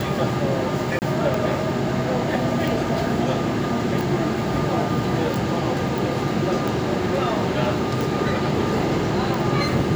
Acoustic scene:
subway